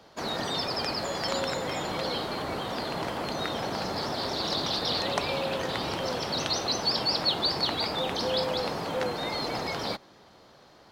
Morning-Drizzle
Drizzle in a tent at the Cumberland Campsite in Fort Augustus.